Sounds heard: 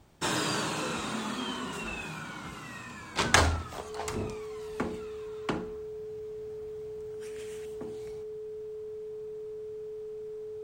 vacuum cleaner, window open close